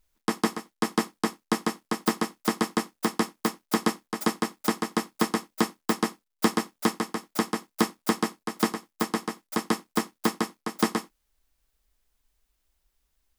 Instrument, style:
drum kit, afrocuban